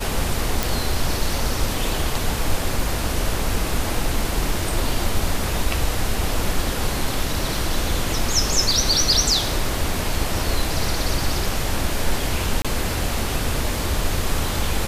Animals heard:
Black-throated Blue Warbler, Chestnut-sided Warbler, Eastern Wood pewee, Ovenbird